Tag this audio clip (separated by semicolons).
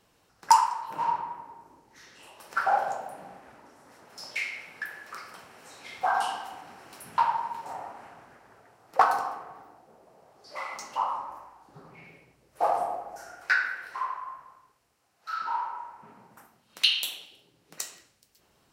cave; cavern; drip; dripping; drips; drop; drops; mine; plop; plops; water; wet